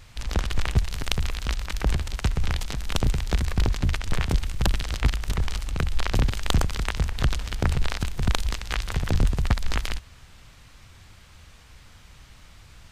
Repeating vinyl crackle, taken from a record without a cover (b. 1955)